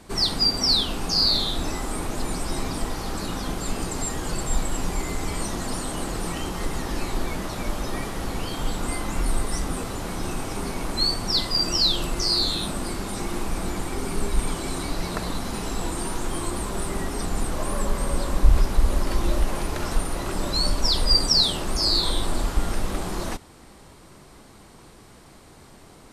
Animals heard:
Rufous-collared Sparrow